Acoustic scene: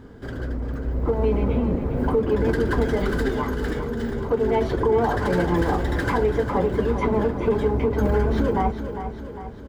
bus